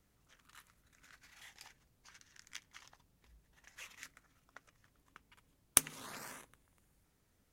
opening the match box and lighting a match
mic-audio, studio